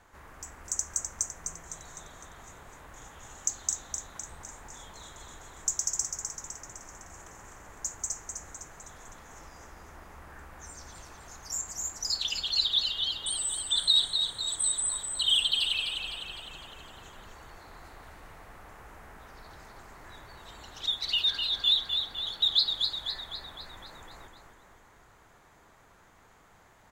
Just a short clip of a Robin making different noises and singing a little tune.
Recorded with 2 Sennheiser ME 64/K6 microphones, the beachtek DXA-10 preamplifier, a Sony Dat recorder TCD-D8 with the SBM device.
scotland, stereo, robin, birds, field-recording, bird